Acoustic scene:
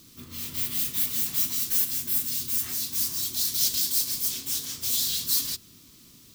restroom